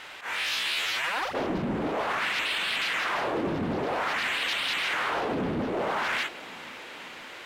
Retro Futuristic Alien Sound 01
sound, effect, futuristic, game, old, sample, computer, tune, scifi, school, retro, original, sci-fi, fiction, cool